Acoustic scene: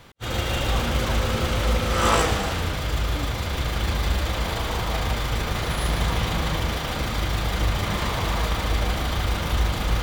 street